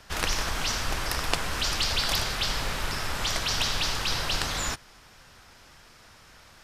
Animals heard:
Blackburnian Warbler, Ovenbird, Wood Thrush